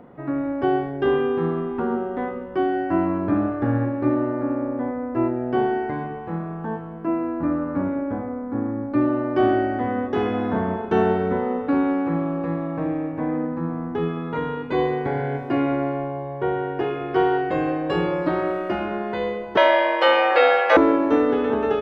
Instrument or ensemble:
solo piano